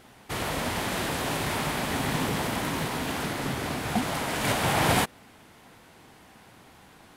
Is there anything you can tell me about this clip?
Taken with Zoom H2N, the beaches of Cyprus